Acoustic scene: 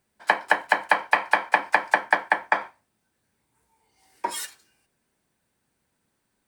kitchen